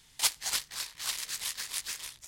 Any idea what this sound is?
essen mysounds sulan
a plastic box in tin foil with toy pistole rounds ratteling